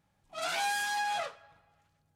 Elephant Trumpets Growls
sound of elephant